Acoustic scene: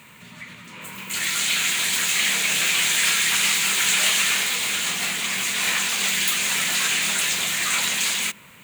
restroom